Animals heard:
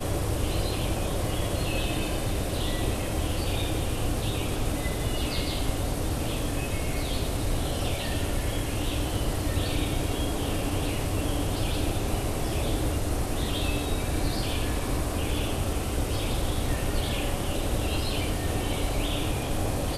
Red-eyed Vireo, Wood Thrush